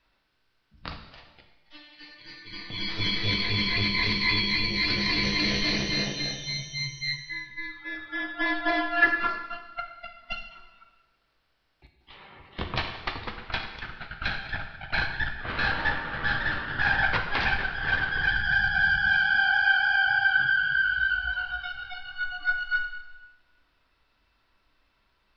Sound of microphone echo being near the speakers. Recorded in small room . In record you can hear differend sounds that are related on microphone distance , and some clicks being added while recording.